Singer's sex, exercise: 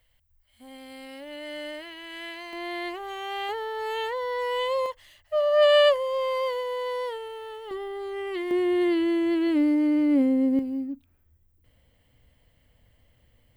female, scales